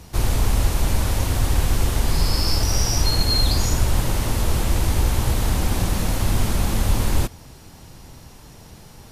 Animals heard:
Black-throated Green Warbler